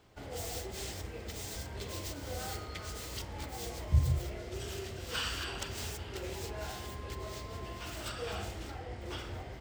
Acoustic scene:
restaurant